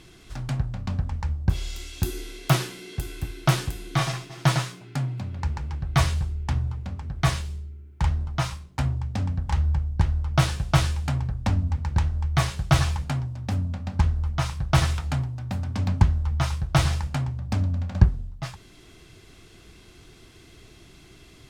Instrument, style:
drum kit, rock